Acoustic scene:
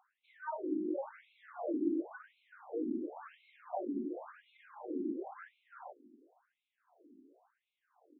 subway